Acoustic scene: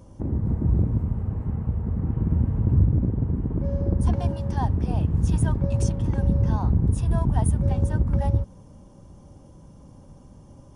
car